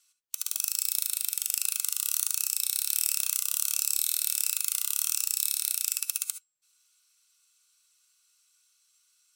Angel Fly Fish Reel Slow Wind 1
Hardy Angel fly fishing reel winding in slowly